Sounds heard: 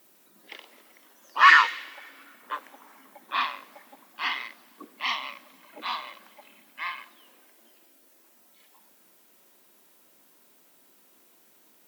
bird, wild animals, animal